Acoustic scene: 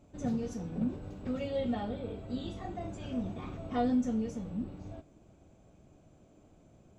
bus